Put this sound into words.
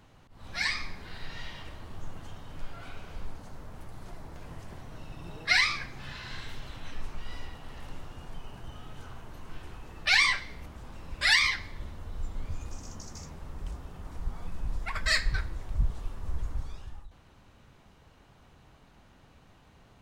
various exotic birds
Exotic paradise birds
exotic, birds, jungle